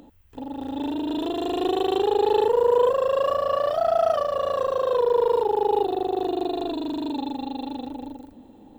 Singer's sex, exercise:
female, scales